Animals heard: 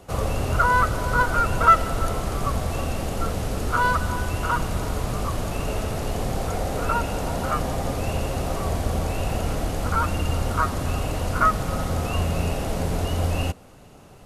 Canada Goose